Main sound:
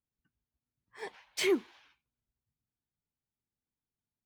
sneeze